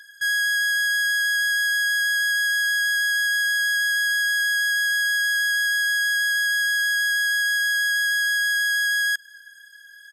Transistor Organ Violin - G#6
Sample of an old combo organ set to its "Violin" setting.
Recorded with a DI-Box and a RME Babyface using Cubase.
Have fun!
analogue, transistor-organ, vibrato, 70s, string-emulation, electric-organ, electronic-organ, raw, analog, strings, vintage, combo-organ, sample